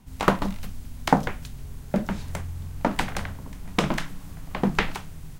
High Heels 1
A person walks in high heels.